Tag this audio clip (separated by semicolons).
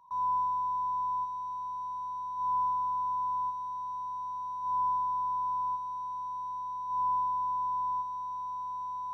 analog; beep; bleep; cartoon; commnication; computing; effect; film; funny; fx; info; lab; movie; retro; sci-fi; scoring; signal; soundeffect; soundesign; soundtrack; space; spaceship; synth; synthesizer; synth-noise; vintage